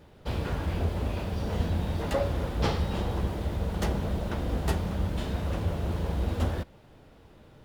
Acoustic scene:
subway station